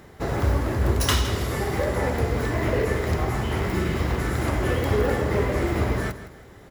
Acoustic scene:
crowded indoor